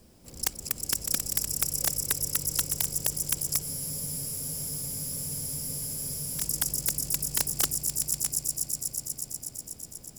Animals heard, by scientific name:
Gryllus bimaculatus